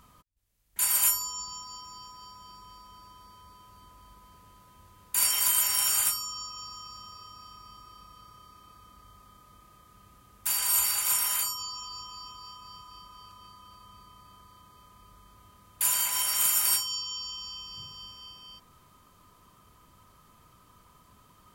Vanha 1940-luvun malli. Puhelin soi, pirisee huoneessa. Luuri ylös ja alas.
Paikka/Place: Suomi / Finland / Helsinki
Aika/Date: 08.12.1982